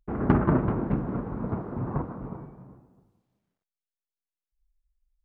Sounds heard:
thunder, thunderstorm